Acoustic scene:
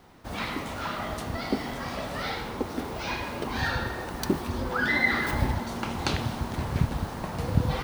residential area